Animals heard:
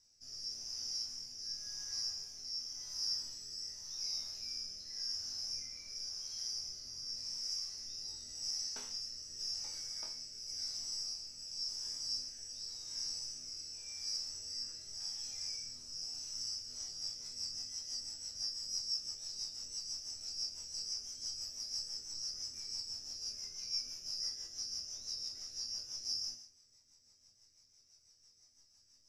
Black-faced Antthrush, Buff-throated Woodcreeper, Gray Antbird, Hauxwell's Thrush, Piratic Flycatcher, Russet-backed Oropendola, Screaming Piha